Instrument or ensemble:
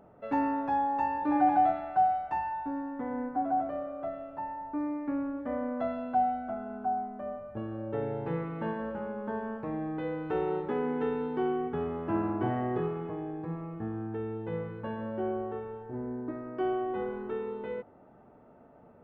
solo piano